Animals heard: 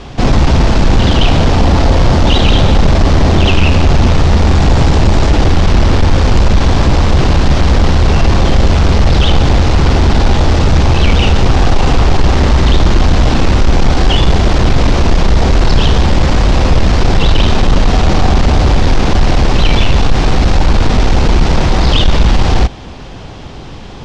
Red-eyed Vireo